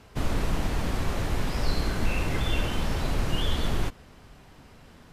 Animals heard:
Blue-headed Vireo, Hermit Thrush